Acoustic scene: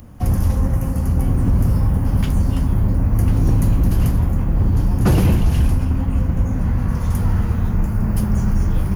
bus